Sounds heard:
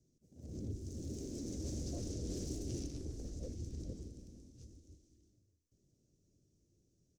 fire